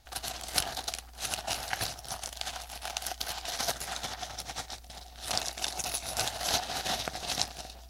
Stirring dry snack mix OR "gravel"
"Old woman stirring S'mores Goldfish snack in a kid's cup with a kiwi spoon."
Can be used to convey rolling or driving over gravel, stirring pebbles, digging rocks, or stirring a snack mix in a plastic cup.